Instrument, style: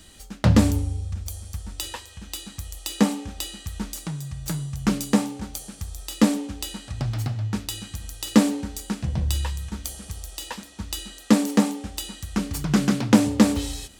drum kit, latin